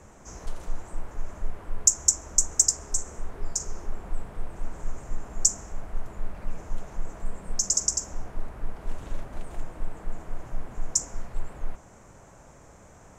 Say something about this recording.
Robin alarm call
Alarm call of an Erithacus rubecula. Recorded in August in Scotland using the BP4025 microphone, a Shure FP24 preamp and a Korg MR2...and that Robin wasn´t far away from the microphone.
alarm, birdsong, field-recording, Robin, scotland